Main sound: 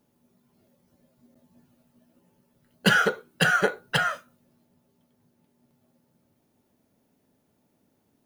cough